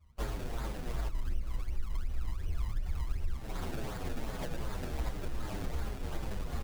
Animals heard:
Hawaii Amakihi